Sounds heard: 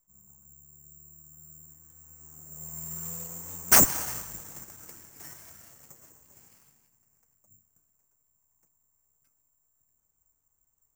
car, motor vehicle (road), vehicle